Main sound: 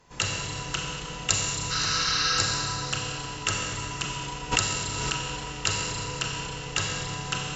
valve